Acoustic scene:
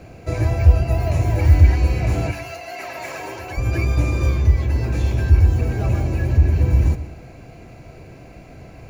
car